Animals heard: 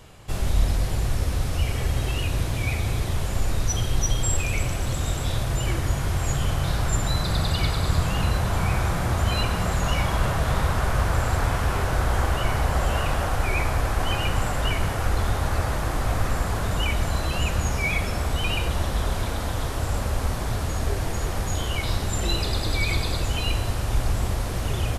American Robin, Song Sparrow